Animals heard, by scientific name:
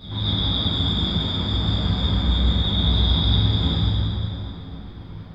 Teleogryllus emma